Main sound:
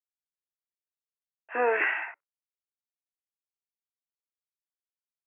sigh